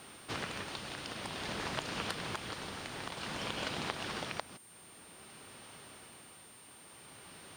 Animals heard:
Black-throated Green Warbler